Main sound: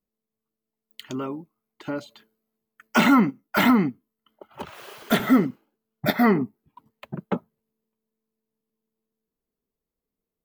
cough